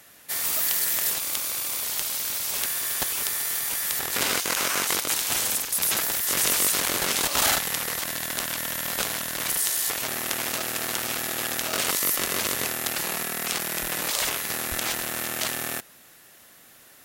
Might have to flick through to find some interesting bits. Can't remember what happened at 2:40 mins but it gives a weird sound so I left it. Recorded with a telephone pickup coil to get that electromagnetic sound.